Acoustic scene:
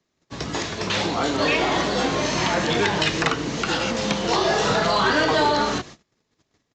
restaurant